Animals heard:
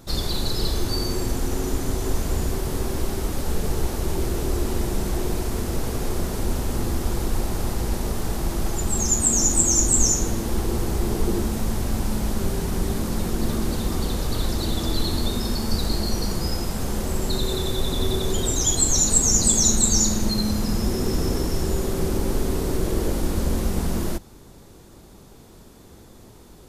Black-and-white Warbler, Ovenbird, Winter Wren